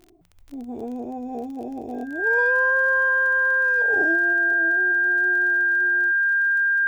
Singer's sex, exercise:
male, long tones